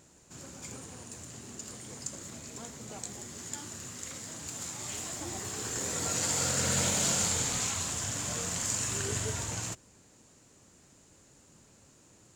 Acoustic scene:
residential area